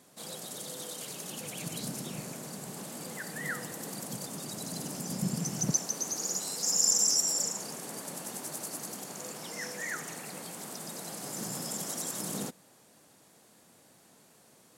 20190510.dehesa.day.windy.67
Spring ambiance on open Oak woodland (Spanish 'dehesa', Portuguese 'montado'), with singing birds and crickets, distant sheep bells, and soft murmur of wind on trees. EM172 Matched Stereo Pair (Clippy XLR, by FEL Communications Ltd) into Sound Devices Mixpre-3. Recorded near Menhir da Meada, the largest standing stone in the Iberian Peninsula, near Castelo de Vide, Portugal
dehesa, ambiance, south-spain, spring, wind, birds, forest, nature, insects, field-recording, montado